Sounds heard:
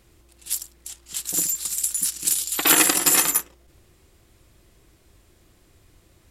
coin (dropping), domestic sounds and home sounds